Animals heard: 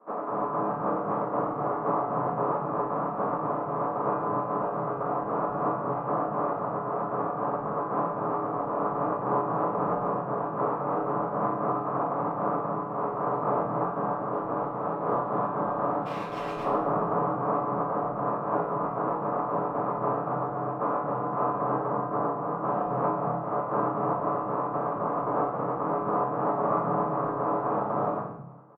Black-throated Green Warbler, Ovenbird, Red-eyed Vireo